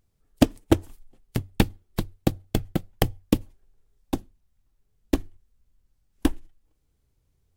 Made some sound effects with a cardboard box! There's some hits, some taps, scissor snips, and more.